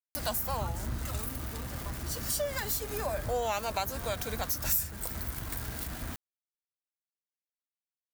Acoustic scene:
car